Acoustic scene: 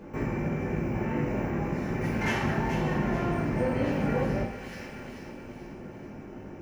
cafe